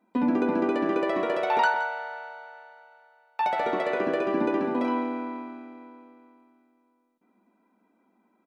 Dreamy harp transitions.